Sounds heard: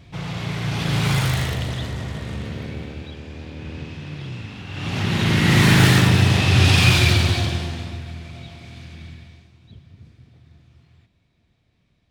motorcycle, traffic noise and roadway noise, motor vehicle (road), vehicle